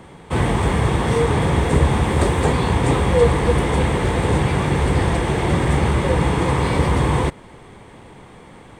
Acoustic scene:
subway